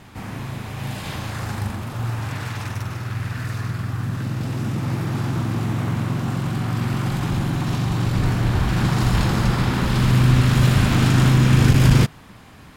snowmobile approach from far distant pull up pass medium speed
snowmobile, approach, up, pass, distant, pull, speed, medium, far